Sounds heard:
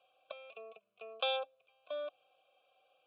electric guitar, guitar, plucked string instrument, musical instrument, music